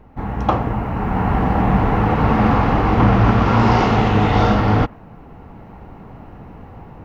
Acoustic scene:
residential area